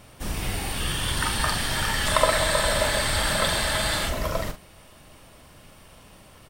This sound is recorded by Philips GoGear Raga player.
There is recorded filling washbasin.
House, Splash, Washbashin, Water